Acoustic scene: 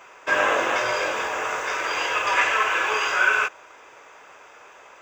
subway